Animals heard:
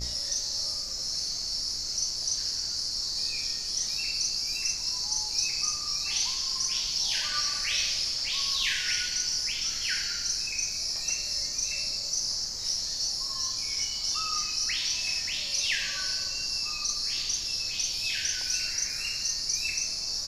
Cinereous Mourner, Dusky-capped Greenlet, Hauxwell's Thrush, Plumbeous Pigeon, Screaming Piha, unidentified bird